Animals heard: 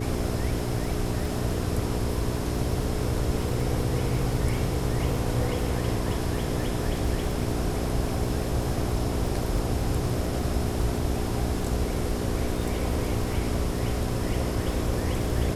Northern Cardinal